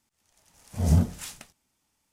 Stand up from chair
stand, up, human, man, chair, armchair
stand, from, hair, man, up